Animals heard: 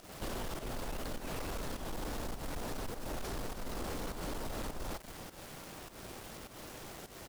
Scarlet Tanager